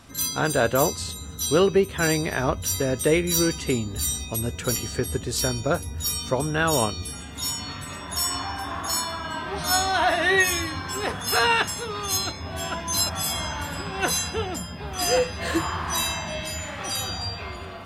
includes tracks from: